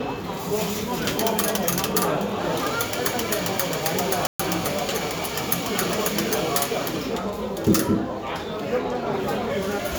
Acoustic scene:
cafe